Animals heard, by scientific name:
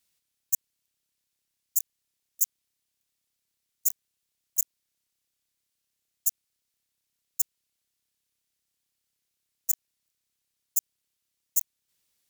Eupholidoptera schmidti